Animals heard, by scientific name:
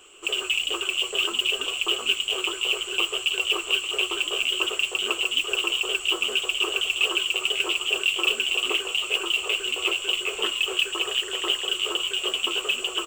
Boana bischoffi, Boana faber, Leptodactylus latrans, Sphaenorhynchus surdus